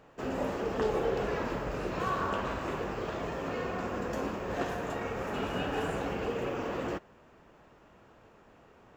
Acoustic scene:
crowded indoor